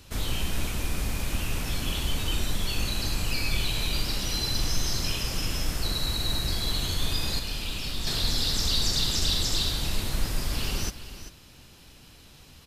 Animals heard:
Black-throated Blue Warbler, Ovenbird, Red-eyed Vireo, Tufted Titmouse, Winter Wren